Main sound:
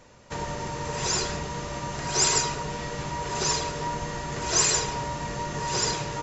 slide rail